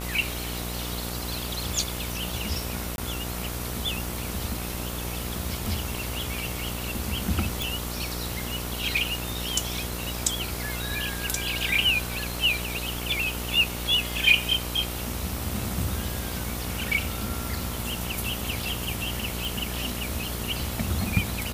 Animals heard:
Common Bulbul